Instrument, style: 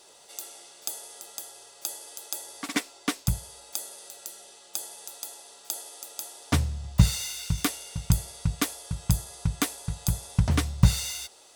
drum kit, jazz